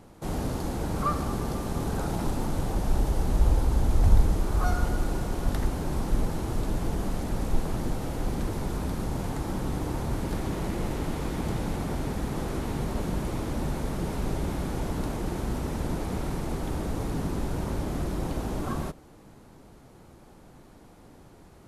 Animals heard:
Canada Goose